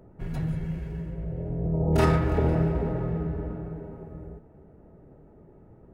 Metal and oxide texture.
texture of metal.